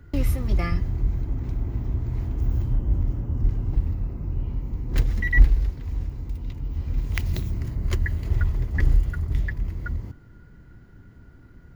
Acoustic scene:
car